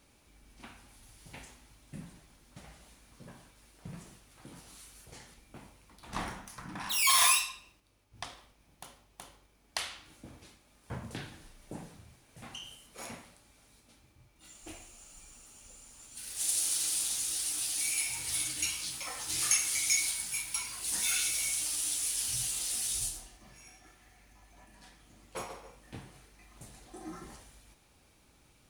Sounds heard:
cutlery dishes, footsteps, running water, window open close